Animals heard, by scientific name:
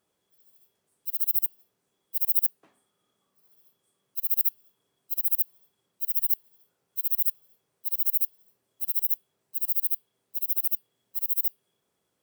Platycleis intermedia